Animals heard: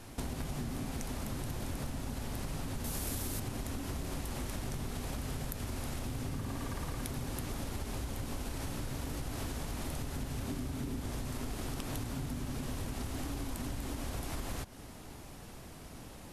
Downy Woodpecker